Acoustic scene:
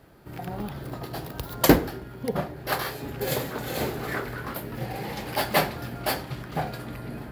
cafe